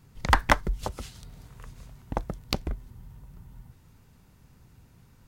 walking footsteps flat shoes tile floor 1
A woman walking on tile floor in flat shoes (flats). Made with my hands inside shoes in my basement.